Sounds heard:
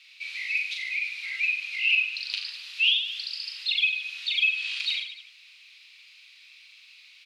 bird vocalization and bird call and bird song, bird, wild animals, animal